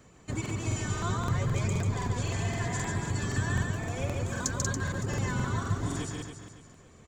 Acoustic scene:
car